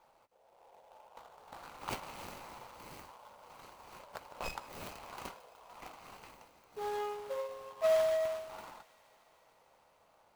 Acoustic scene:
elevator